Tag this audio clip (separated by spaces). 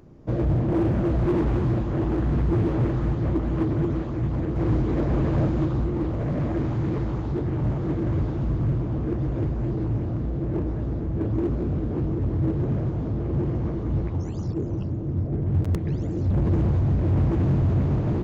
experimental generative sci-fi electronic processed ambience alien soundscape